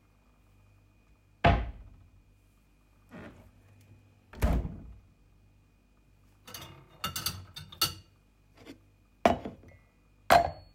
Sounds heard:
cutlery dishes, wardrobe drawer open close